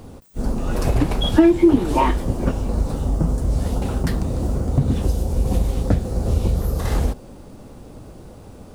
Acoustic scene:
bus